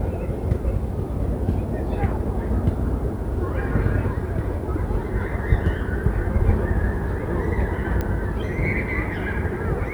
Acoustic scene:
residential area